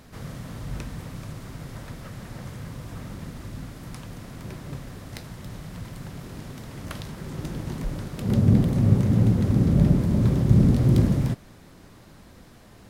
thunder rain1
Storm over a London suburb at night, recorded on a Zoom H1 placed on a window ledge recording through an open window.
I'd love to hear from anyone using this sound, but it's here for anyone to use.
field-recording, h1, rain, storm, thunder, thunderstorm, zoom